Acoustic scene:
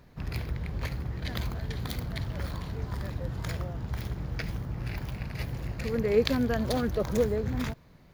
park